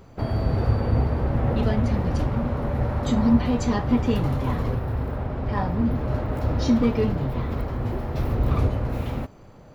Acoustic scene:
bus